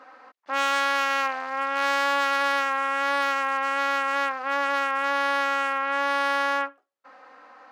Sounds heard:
trumpet, brass instrument, musical instrument, music